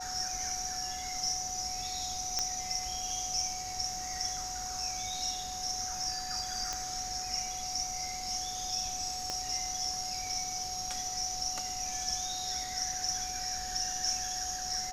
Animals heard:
Buff-throated Woodcreeper, Hauxwell's Thrush, Piratic Flycatcher, Thrush-like Wren, unidentified bird